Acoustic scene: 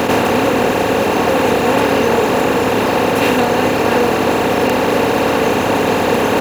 cafe